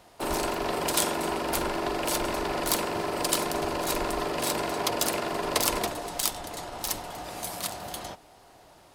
05 - Rewind and turning off projector
Rewind and turning off 16mm projector - Brand: Eiki
Rebobinado y apagado de proyector de 16mm - Marca: Eiki
projector, field-recording, 16mm